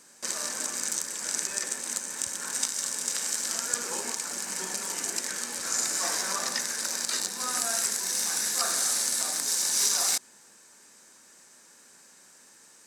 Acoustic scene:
restaurant